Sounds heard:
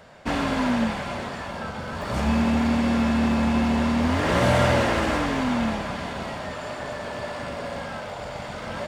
engine starting, accelerating and revving and vroom, motor vehicle (road), vehicle, engine